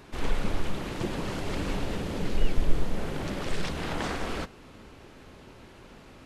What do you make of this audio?
Orkney, Brough of Birsay B
Field recording on the Brough on a relatively windless day ..
birds, birsay, orkney, scotland, sea